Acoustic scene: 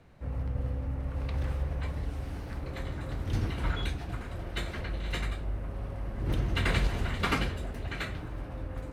bus